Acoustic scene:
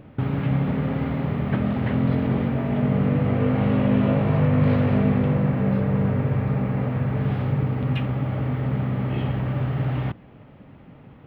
bus